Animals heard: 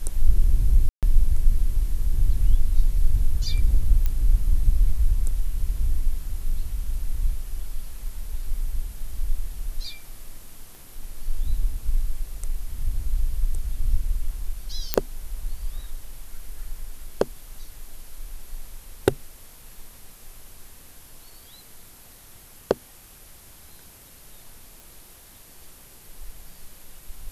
Hawaii Amakihi